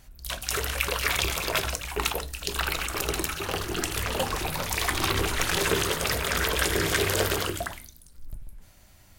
Water flowing over the stone number 2
river, water